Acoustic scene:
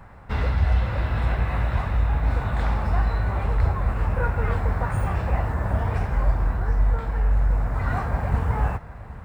residential area